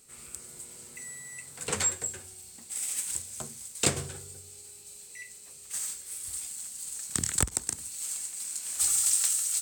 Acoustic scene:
kitchen